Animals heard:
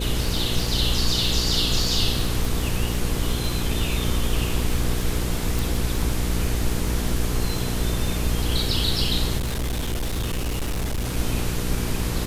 American Robin, Black-capped Chickadee, Mourning Warbler, Ovenbird, Veery